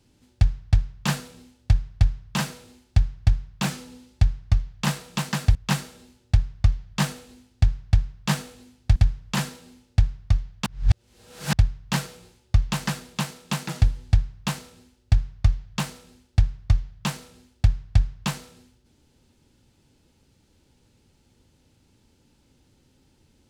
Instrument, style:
drum kit, rock